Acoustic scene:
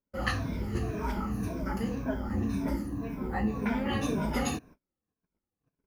cafe